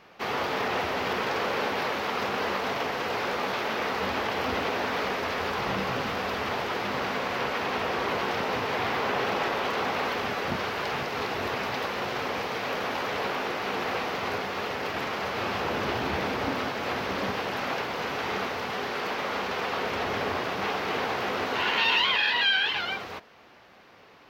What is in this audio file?
A Rainstorm i recorded Years ago.